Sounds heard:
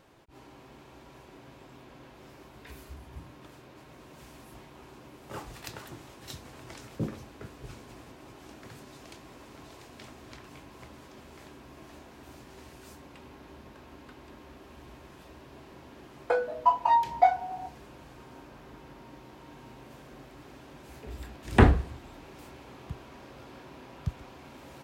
phone ringing, wardrobe drawer open close